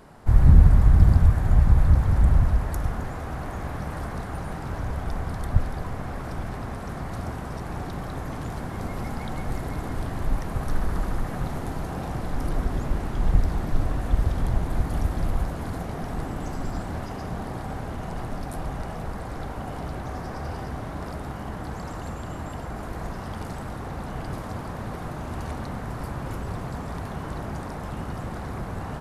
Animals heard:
Black-capped Chickadee, White-breasted Nuthatch